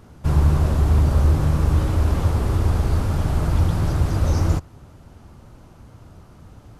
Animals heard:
Rufous-capped Warbler